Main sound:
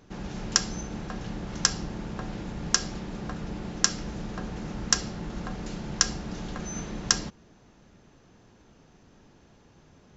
valve